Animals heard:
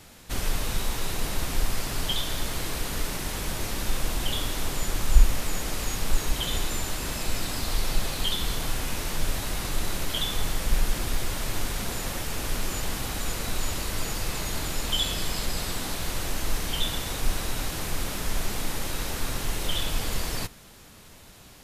Golden-crowned Kinglet, Mountain Chickadee, Red-breasted Nuthatch, Western Tanager, Yellow-rumped Warbler